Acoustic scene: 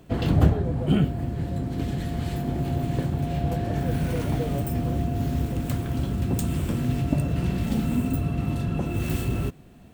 subway